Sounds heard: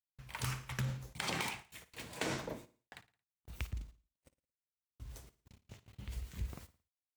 keyboard typing